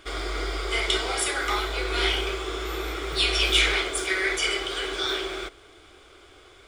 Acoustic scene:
subway